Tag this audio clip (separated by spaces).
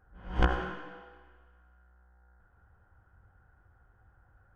blip fast future ping sfx sound-design sound-effect speed whiz zing zoom